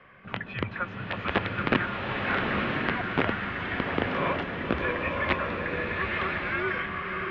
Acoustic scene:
car